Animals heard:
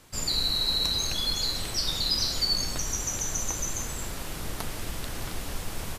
Winter Wren